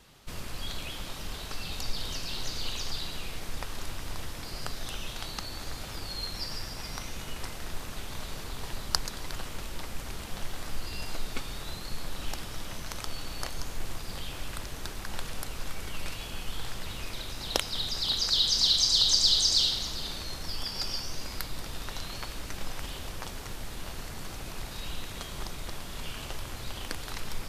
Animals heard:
Black-throated Blue Warbler, Black-throated Green Warbler, Eastern Wood pewee, Hermit Thrush, Ovenbird, Red-eyed Vireo, Scarlet Tanager